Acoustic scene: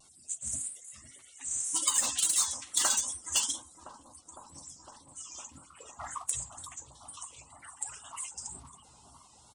kitchen